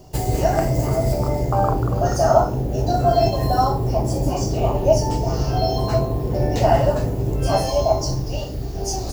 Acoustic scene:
elevator